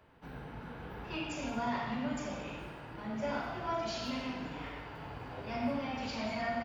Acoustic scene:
subway station